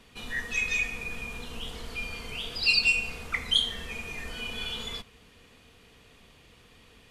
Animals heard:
Hawaii Akepa, Iiwi